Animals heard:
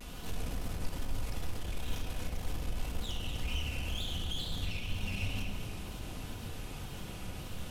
Ovenbird, Red-eyed Vireo, Scarlet Tanager